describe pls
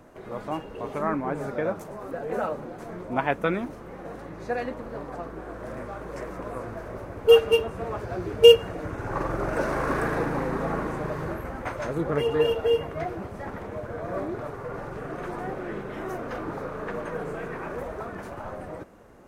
An early evening walk through the streets of Khan El Khalili bazaar in Cairo, Egypt.
bazaar, Egypt, Khan, souk, El, Khalili, market, souq, Cairo